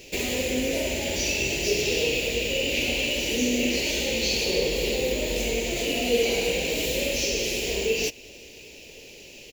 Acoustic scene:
subway station